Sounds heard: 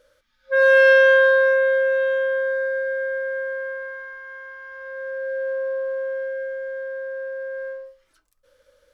wind instrument and woodwind instrument, musical instrument, music